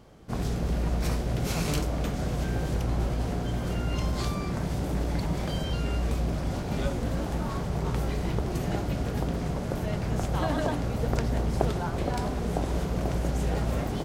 Karlsplatz 2b Ubahn Einf
Recording from "Karlsplatz" in vienna.
field-recording, people, vienna, karlsplatz